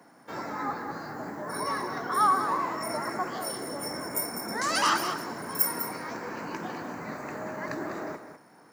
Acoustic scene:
park